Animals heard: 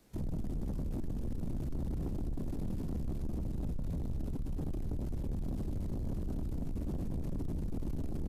Winter Wren